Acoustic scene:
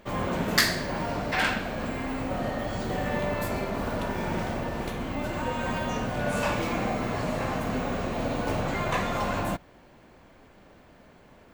cafe